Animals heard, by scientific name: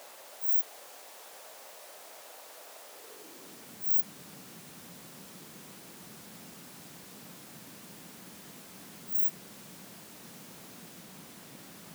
Pterolepis spoliata